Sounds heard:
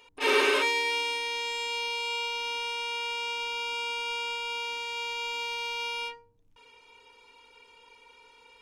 bowed string instrument, musical instrument, music